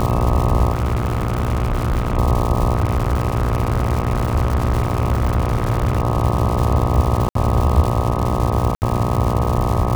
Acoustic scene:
car